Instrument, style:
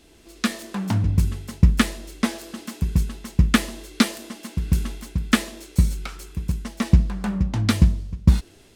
drum kit, rock